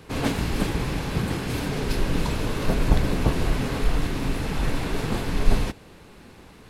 A recording of a noise of a polish train running, slowing down with the specific metalic sqeaky sound, stopping, accelarating and then running slowly. At the end of the clip there is a motorcycle passing by no the road parallel to the train tracks.